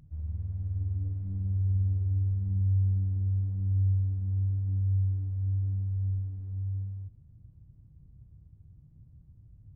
SteamPipe 5 SteamPad G#1
This sample is part of the "SteamPipe Multisample 5 SteamPad" sample
pack. It is a multisample to import into your favourite samples. A
beautiful ambient pad sound, suitable for ambient music. In the sample
pack there are 16 samples evenly spread across 5 octaves (C1 till C6).
The note in the sample name (C, E or G#) does indicate the pitch of the
sound. The sound was created with the SteamPipe V3 ensemble from the
user library of Reaktor. After that normalising and fades were applied within Cubase SX & Wavelab.